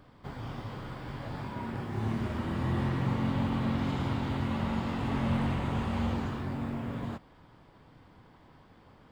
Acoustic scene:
residential area